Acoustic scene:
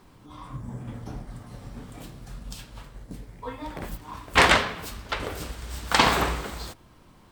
elevator